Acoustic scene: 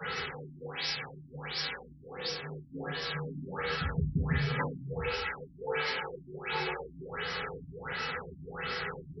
restroom